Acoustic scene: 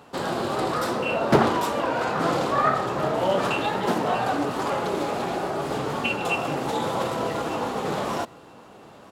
crowded indoor